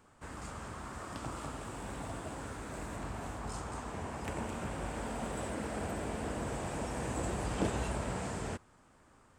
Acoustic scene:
street